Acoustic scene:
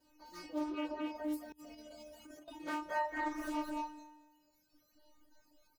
crowded indoor